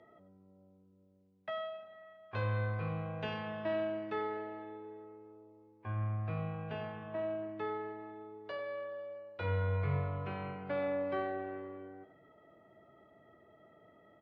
melanchonic piano
A small piece of piano music for various purposes. created by using a synthesizer and Recorded with MagiX studio. Edited with audacity.
background, piano, melanchonic